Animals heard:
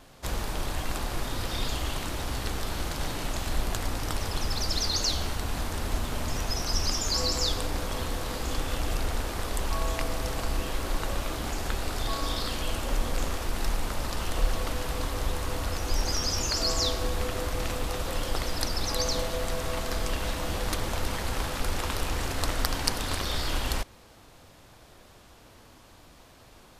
Chestnut-sided Warbler, Mourning Warbler